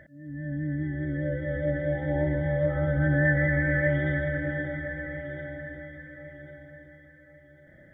Steel Glass
A pad made with Octopus AU.
dminor, fx, major, pad